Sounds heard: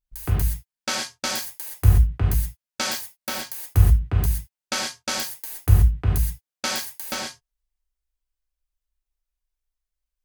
drum kit, percussion, musical instrument, music